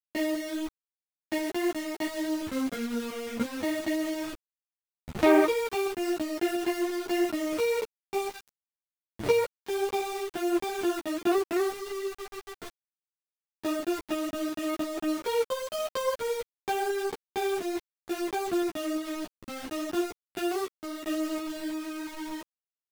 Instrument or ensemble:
acoustic guitar